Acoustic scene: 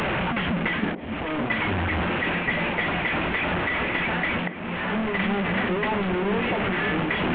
restaurant